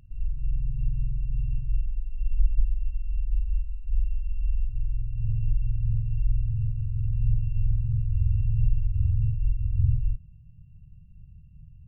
A low bassy rumbly science fiction sounding sample with a high pitched tone in the background.